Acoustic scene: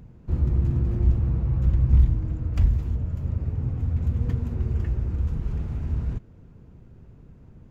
car